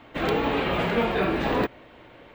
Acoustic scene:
crowded indoor